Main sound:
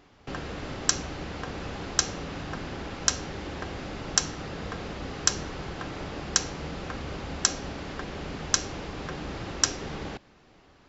valve